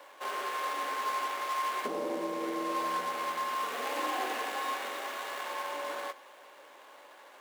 Sound from the River Don Engine located and demonstrated by a technician at the Kelham Island Museum in Sheffield. Recorded on May 27, 2018, with a Zoom H1 Handy Recorder.